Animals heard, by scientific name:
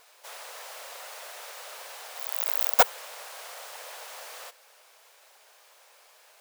Poecilimon nobilis